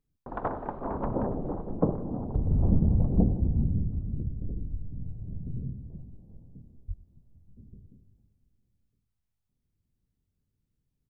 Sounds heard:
thunder, thunderstorm